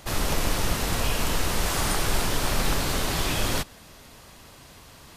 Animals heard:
Red-eyed Vireo